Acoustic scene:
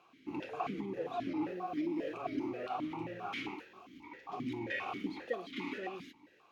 restaurant